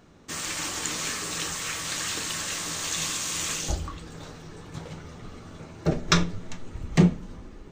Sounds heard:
door open close, running water